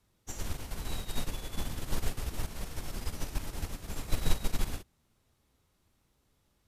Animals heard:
Black-and-white Warbler, Black-capped Chickadee, Black-throated Green Warbler